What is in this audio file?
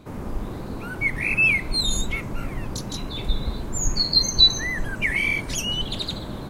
43 Urban Background Sound
I made a series of recordings of urban sounds from my open living room window between late July and early September 2014. These recordings were done at various times of the day.
I am using these as quiet background ambiance on a short play due to be performed in the near future. Recorded with a Roland R26.
Quiet-urban-background, summertime-urban-garden, urban-garden-ambiance